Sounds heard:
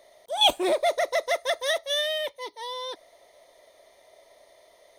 laughter, human voice